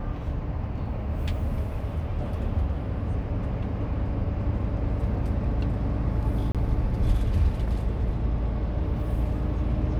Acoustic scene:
car